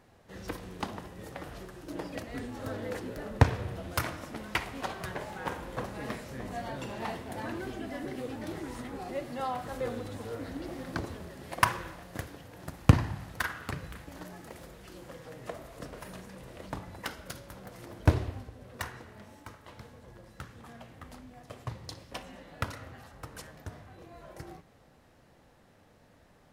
Calcata 220917 02 mod
It was a sunny day in Calcata, Italy, tiny amazing village caved in rocks where artists use to live and play football with their kids too. a boy and his dad hit the ball close to me, some not distant voices and restaurant noises.
football, playground, ball, summer, life, day, play, town, soccer, kids, Italy